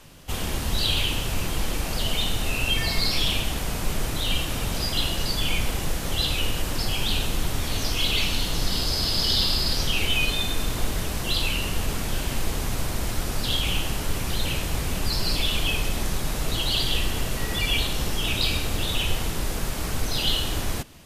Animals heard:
Ovenbird, Pine Warbler, Red-eyed Vireo, Wood Thrush